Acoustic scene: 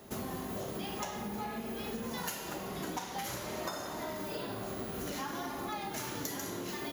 cafe